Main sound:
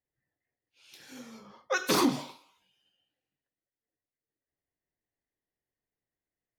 sneeze